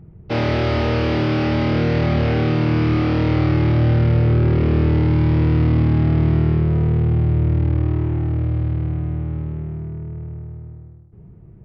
D#2 Power Chord Open